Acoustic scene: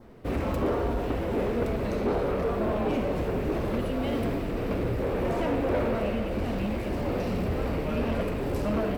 subway station